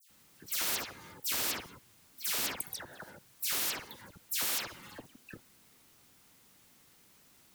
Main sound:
sniff